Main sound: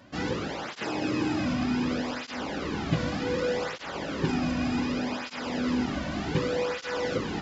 slide rail